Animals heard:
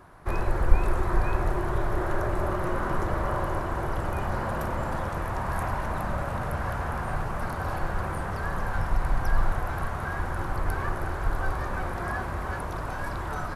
Canada Goose, Northern Cardinal, Tufted Titmouse